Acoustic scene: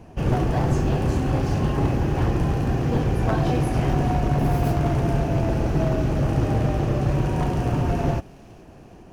subway